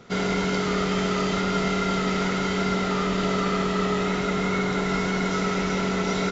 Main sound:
pump